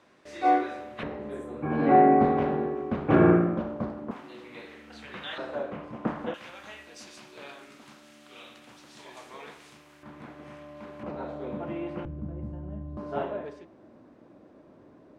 Rehersal Noise 1
The gaps between playing - voices and random sounds at writing sessions, May 2006. Recorded using Sony MZ0-R90 Portable Minidisc Recorder and Sony ECM-MS907 stereo mic.
rehersal, studio